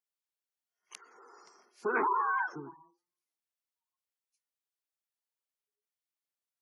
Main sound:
cough